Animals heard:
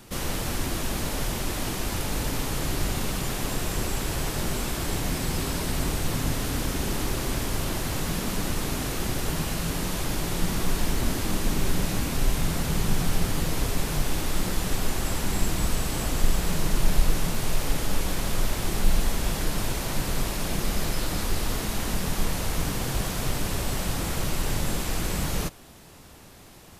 Golden-crowned Kinglet